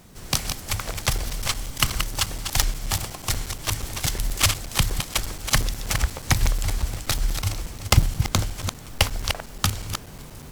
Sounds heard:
run